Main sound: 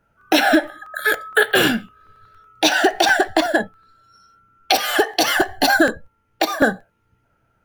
cough